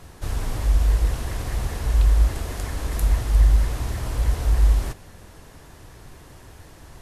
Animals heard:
unidentified bird